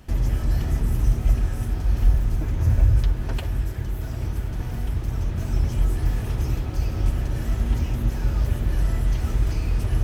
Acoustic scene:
car